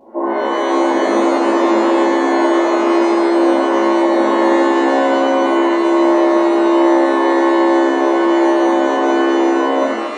Our school is building a swimming and sports complex. Here are our recordings from the building site.
BuildingSite, Switzerland, Sports-Hall, TCR